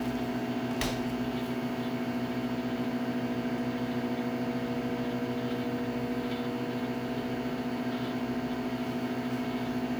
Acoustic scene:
kitchen